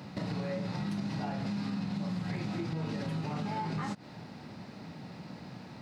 date: 2011,11th Aug.
time: 04:00 PM
place: in the Hotel room (Isaac Hotel), recording Pub downstairs
description: Recording of people voices from the window of my hotel room, drinking beer and playing guitar with background of radio music and sound of glasses. You can hear different languages and songs.